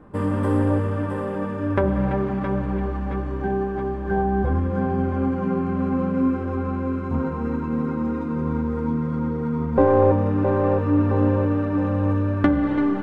Cinematic guitar loop and fx 002
Cinematic guitar loop and fx.
Synths:Ableton live,Silenth1,Synth1
electronic, music, chord, synth, loop, electric, acoustic, ambience, pads, fx, Cinematic, original